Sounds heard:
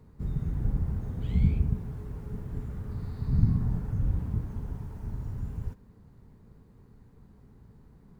thunder, thunderstorm